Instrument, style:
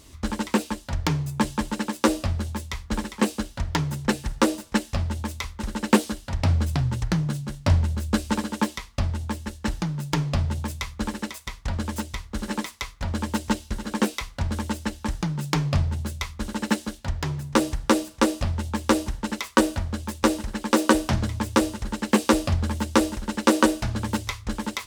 drum kit, latin